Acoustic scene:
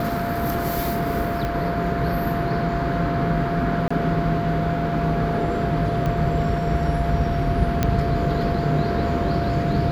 street